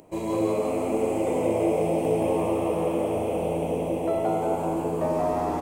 Orchestra Music
Track: 59/100
Genre: Epic orchestra
My random left over orchestra